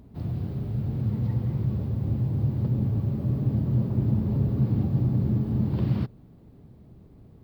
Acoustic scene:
car